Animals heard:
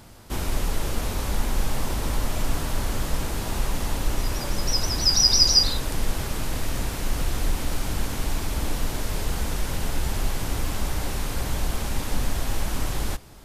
Yellow-rumped Warbler